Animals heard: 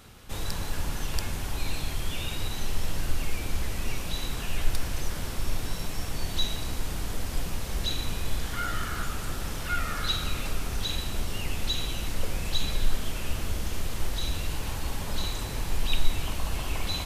American Crow, American Robin, Black-throated Green Warbler, Eastern Wood pewee